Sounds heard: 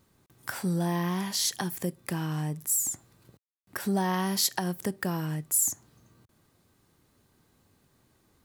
female speech and woman speaking, speech, human voice